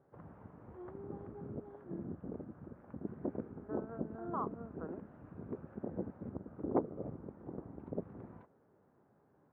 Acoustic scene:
street